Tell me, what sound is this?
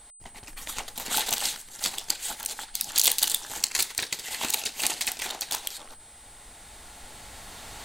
Taking the medicine sachets out of a box. Recorded with Zoom's H6 stereo mics in a kitchen. I only amplified the sound.
sachets, field-recording, medicine, plastic, foley, box, paper, pills